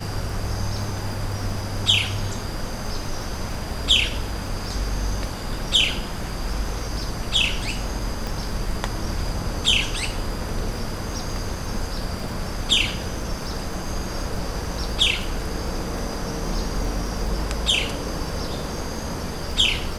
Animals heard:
Boat-billed Flycatcher